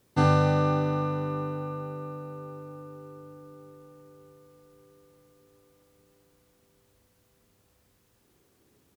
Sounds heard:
acoustic guitar, strum, guitar, plucked string instrument, musical instrument, music